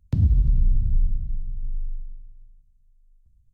Hard DP04
This is a heavy bass-drum suitable for hard-techno, dark-techno use. It is custom made.
bass-drum, hard-techno, kickdrum, techno